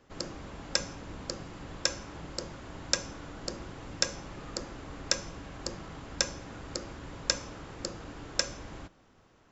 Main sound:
valve